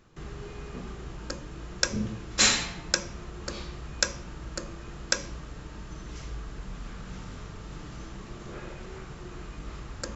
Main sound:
valve